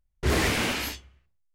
science-fiction fantasy film designed